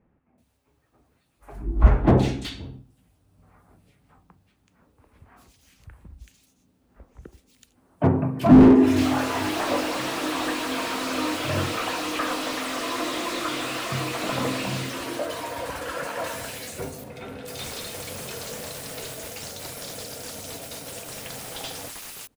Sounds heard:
door open close, running water, toilet flushing